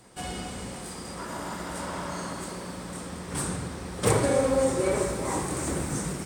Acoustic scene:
subway station